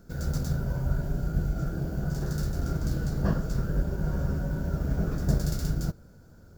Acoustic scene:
elevator